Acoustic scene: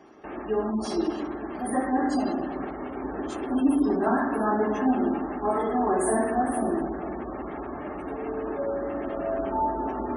subway station